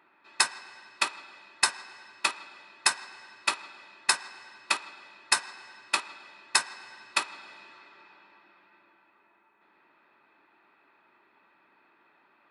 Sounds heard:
tick-tock, clock, mechanisms